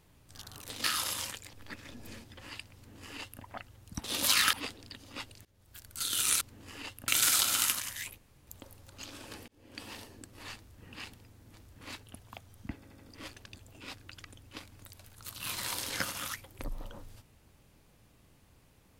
eating watermelon
watermelon, eating